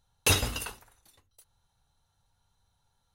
verre brisé broken glass
verre, bris, glass, broken